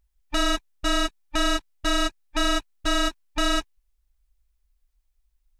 An electronic, looping alarm. Could be a futuristic wake-up call or an emergency signal.
SofT Hear the Quality
Electronic, Alarm, Beep, Alert, Emergency